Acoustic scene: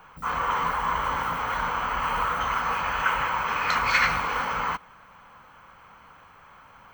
park